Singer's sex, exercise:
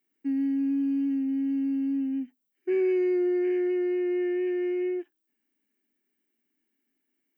male, long tones